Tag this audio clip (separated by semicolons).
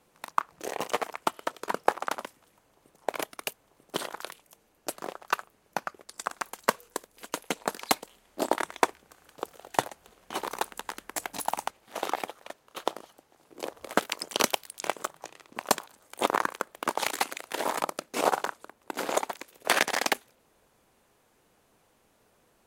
crack; footstep; freeze; glacier; ice; ice-crack; snow; sound-design; sound-effect; walking; winter